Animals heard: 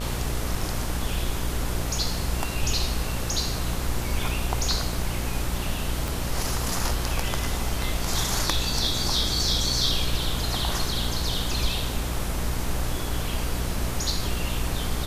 Hermit Thrush, Least Flycatcher, Ovenbird, Red-eyed Vireo